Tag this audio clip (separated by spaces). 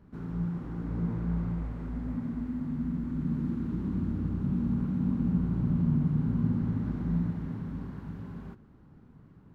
ominous disturbing large wind metal drone plane industry windy